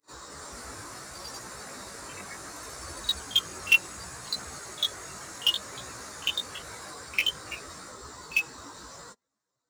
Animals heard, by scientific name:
Sphaenorhynchus surdus